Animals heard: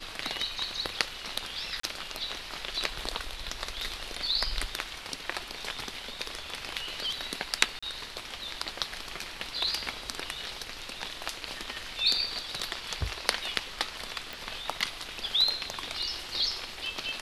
Hawaii Amakihi, Iiwi